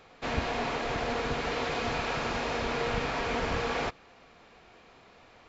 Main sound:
fan